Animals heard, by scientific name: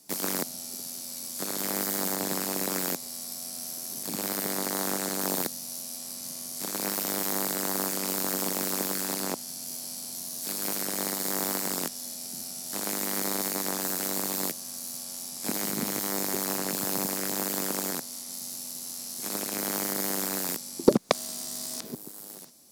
Roeseliana roeselii